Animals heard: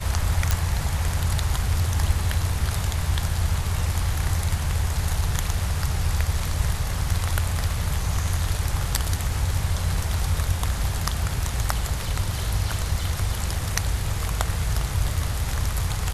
Blue-winged Warbler, Ovenbird